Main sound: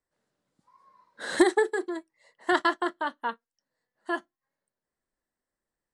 laughter